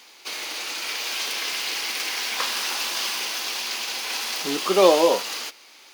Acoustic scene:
kitchen